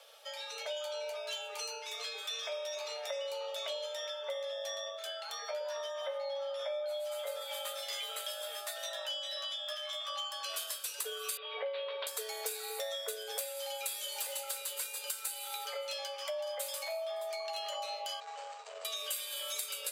Bwana Kumala warmup
University of North Texas Gamelan Bwana Kumala during warmup in the practice room. Recorded in 2006.
bali, gamelan